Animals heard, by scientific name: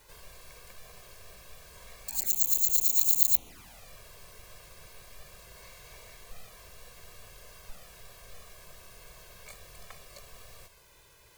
Parnassiana chelmos